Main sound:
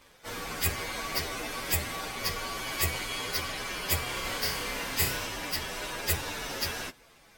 valve